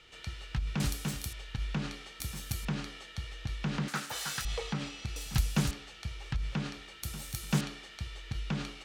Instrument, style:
drum kit, jazz